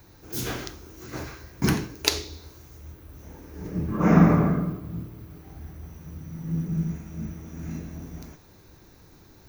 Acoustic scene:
elevator